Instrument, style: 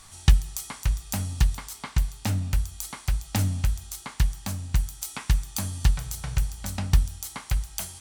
drum kit, afrocuban